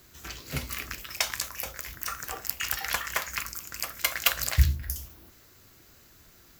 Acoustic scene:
restroom